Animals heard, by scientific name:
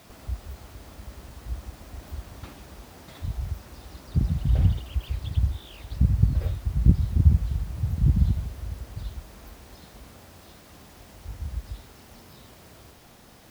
Isophya pyrenaea